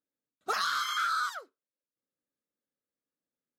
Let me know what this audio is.
Woman screaming at the top of her lungs due to grief, pain, or freight
horror, spooky, fear, Scream, grief, emotion, Woman, pain, scary, agony